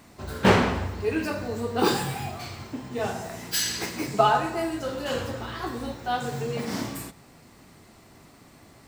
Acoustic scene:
cafe